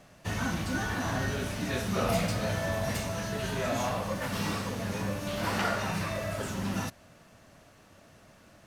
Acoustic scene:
restaurant